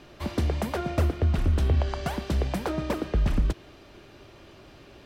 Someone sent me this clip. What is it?
Dimensions Arps by DSQT 125 bpm
This is a mid-heavy modulated layered synth arp I made in Ableton Live. Pour le connoisseur! :D Best for EDM works since the tempo is 125 bpm. Just drop a 'boom-tsss-boom-tss' beat on it and there you go! Enjoy & make something out of it!